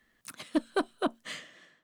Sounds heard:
giggle, laughter, human voice